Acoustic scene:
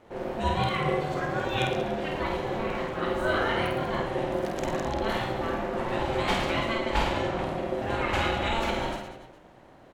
restaurant